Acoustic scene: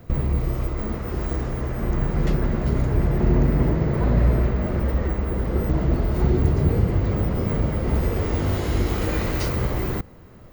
bus